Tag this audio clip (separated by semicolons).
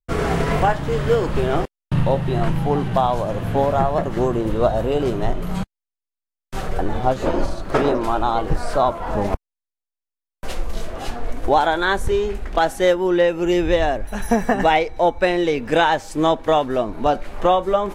Alley; Hashish; travellesque; Varanasi; Drugs; Pusher; India; Cocaine; Marijuana; field-recording; Opium; Marketplace